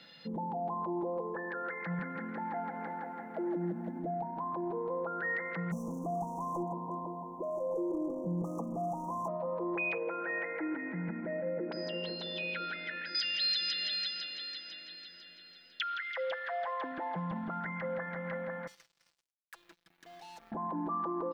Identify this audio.
A lighthearted bit of synth sound called Space Arp played in F.